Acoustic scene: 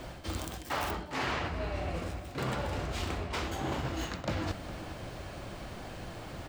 restaurant